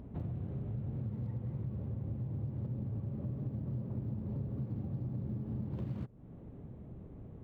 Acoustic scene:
car